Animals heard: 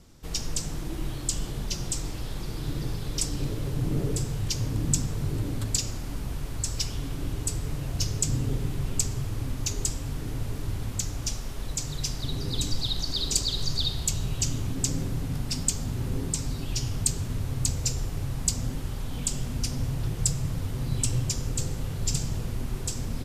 Ovenbird, Red-eyed Vireo